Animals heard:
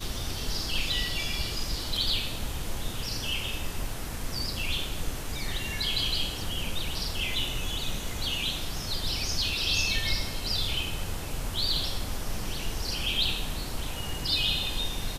Black-and-white Warbler, Common Yellowthroat, Hermit Thrush, Ovenbird, Red-eyed Vireo, Wood Thrush